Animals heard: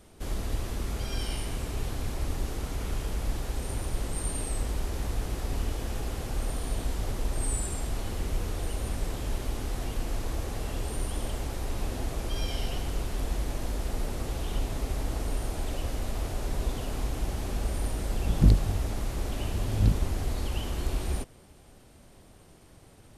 American Robin, Blue Jay, Red-eyed Vireo